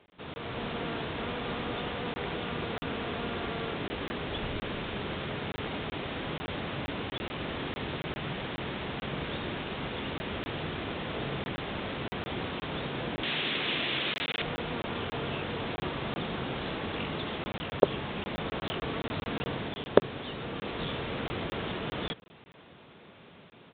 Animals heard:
Eurasian Skylark, Hawaii Amakihi